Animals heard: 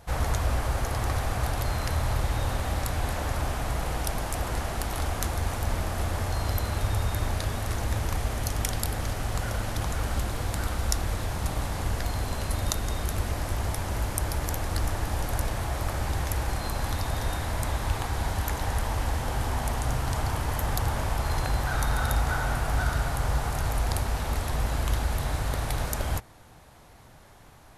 American Crow, Black-capped Chickadee